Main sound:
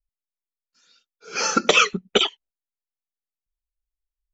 cough